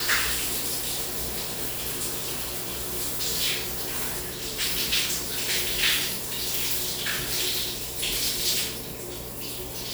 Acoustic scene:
restroom